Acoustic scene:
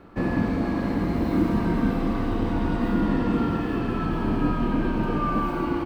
subway